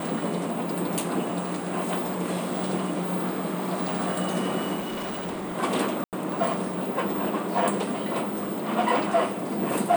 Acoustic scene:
bus